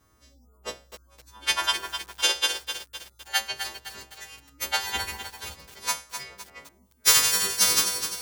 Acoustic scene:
kitchen